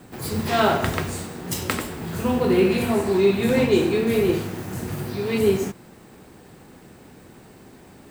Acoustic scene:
cafe